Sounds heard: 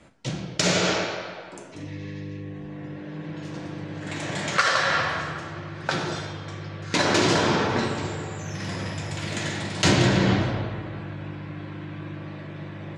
cutlery dishes, door open close, microwave, wardrobe drawer open close